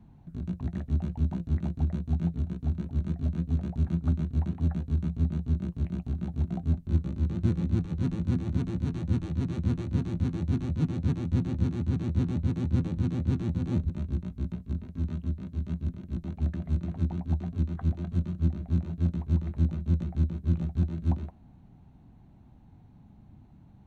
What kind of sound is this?
Alien message capture
Message from space captured. Language not understood. Someone sending disturbing noise.
fantasy, mystery, space